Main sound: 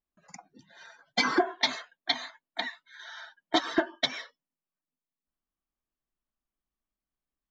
cough